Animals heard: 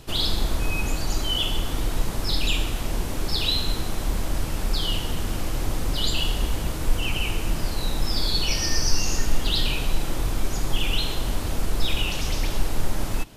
Black-throated Blue Warbler, Hermit Thrush, Red-eyed Vireo, Wood Thrush